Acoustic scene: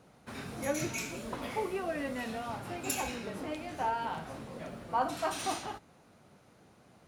restaurant